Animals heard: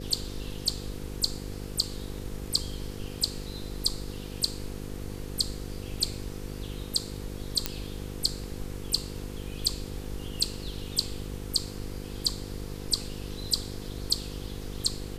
Red Squirrel, Red-eyed Vireo